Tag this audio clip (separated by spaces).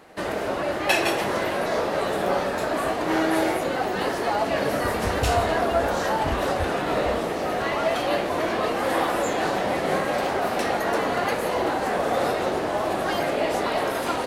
lunch people-talking field-recording